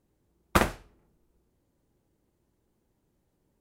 Slamming object on table
Slamming an object, in this case a pencil, on a hard table top.
slam, slamming